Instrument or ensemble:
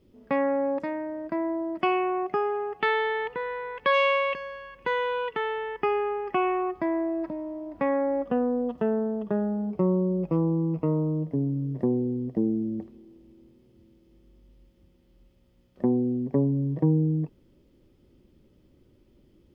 electric guitar